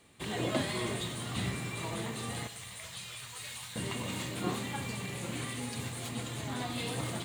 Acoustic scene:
crowded indoor